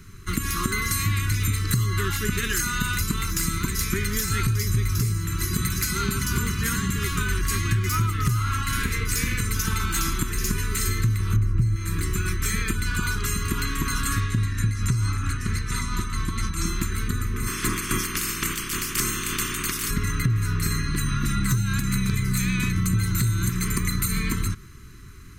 Hare Krishna Street Musicians
recorded on a Sony PCM D50
xy pattern
Hare, Street